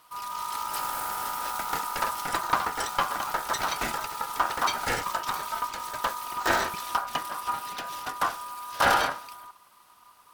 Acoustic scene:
kitchen